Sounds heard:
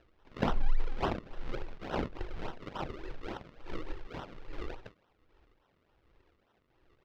chewing and mastication